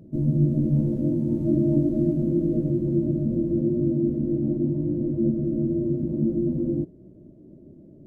Sound squeezed, stretched and granulated into abstract shapes
abstract, ambient, drone, granular, noise